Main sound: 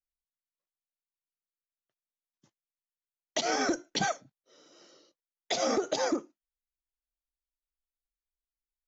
cough